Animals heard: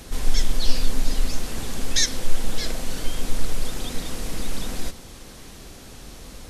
Hawaii Amakihi, Warbling White-eye